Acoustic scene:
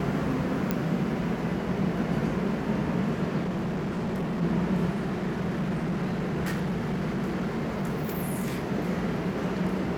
subway station